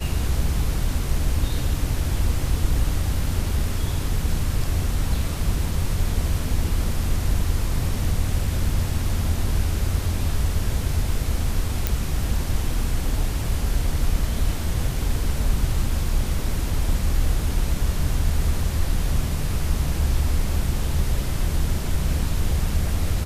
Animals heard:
Blue-headed Vireo